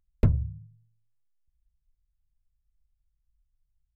TomMed PlasticSaladBowlPlusAboxDrum
This was for a dare, not expected to be useful (see Dare-48 in the forums). The recorded sound here was a big, thin, plastic salad bowl (the disposable kind you get from catered take-out) being hit by something. The mixed sound was a complex drum-like percussion sound sound I created in Analog Box 2, along with the impulse (resampled to 4x higher pitch) used in the kick drum sound also from Analog Box 2. This one is supposed to fill the role of a lower-pitched racked tom on the kit. A lot of editing was done in Cool Edit Pro. Recording was done with Zoom H4n.
Dare-48, drum, drumkit, ElAcHo, fake, percussion, tom, tom-tom, trash-can